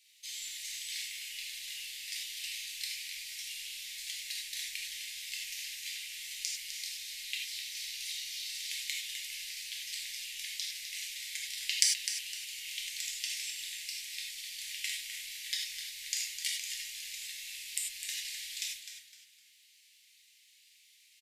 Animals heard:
Blackburnian Warbler, Ovenbird